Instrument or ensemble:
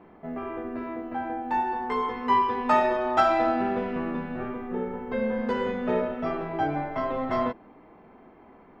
solo piano